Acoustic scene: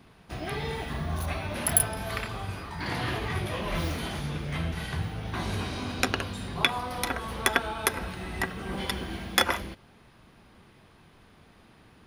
restaurant